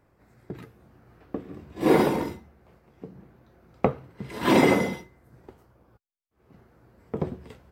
Multiple sounds of a plate quickly sliding through a table
multiple, plate, sliding-plate